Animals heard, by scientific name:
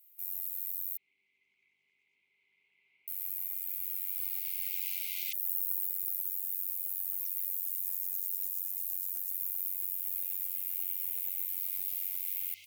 Roeseliana roeselii